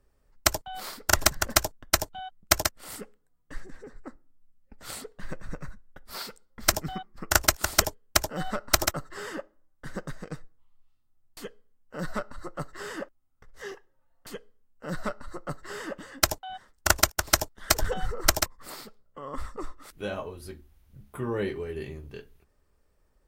ATM-cry
someone's bank account is empty...
ATM, clicks, cry